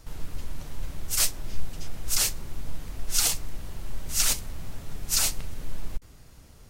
A salt shaker
Shaker, Salt